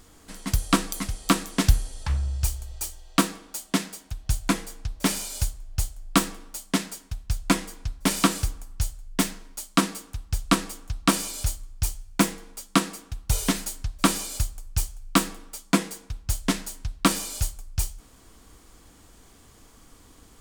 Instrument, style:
drum kit, funk